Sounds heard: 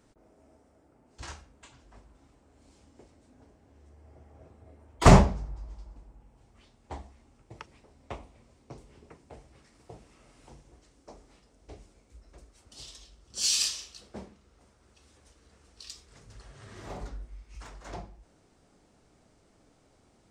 door open close, footsteps, window open close